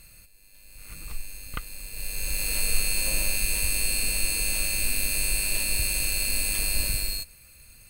broken bulb
Short stereo recording of a malfunctioning light bulb. It's making very unpleasant sound. I have increased and decreased volume on the recorder during the recording.
After recording I switched the light off and when switching on it didn't work already :D
Recorded with Sony PCM D50.
broken, bulb, buzz, buzzing, electric, electricity, power, unpleasant, unprocessed